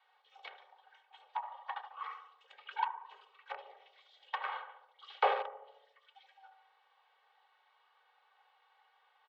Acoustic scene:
restroom